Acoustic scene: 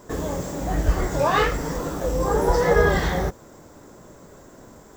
residential area